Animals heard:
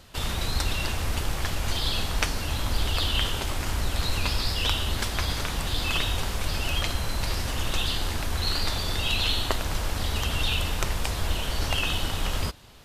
Black-throated Green Warbler, Eastern Wood pewee, Red-eyed Vireo